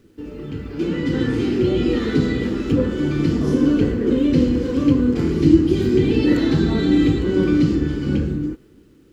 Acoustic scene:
cafe